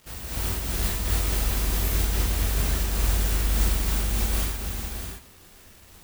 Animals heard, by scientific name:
Parnassiana tymphrestos